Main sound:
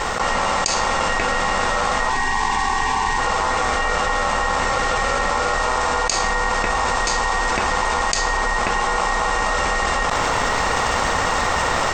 valve